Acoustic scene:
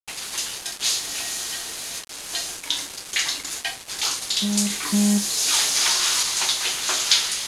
restroom